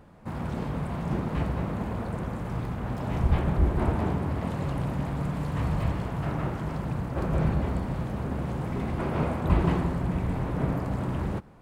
water under Leningradskiy bridge right-side 1
Water steam under Leningradsky bridge on the rigth river-side near bridge substructure.
Recorded 2012-10-13.
Russia, cars, river, rumble, water-stream